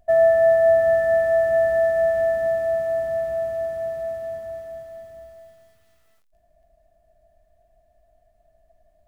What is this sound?
Medieval Bell E3
Medieval bell set built by Nemky & Metzler in Germany. In the middle ages the bells played with a hammer were called a cymbala.
Recorded with Zoom H2.
bell, cymbala, medieval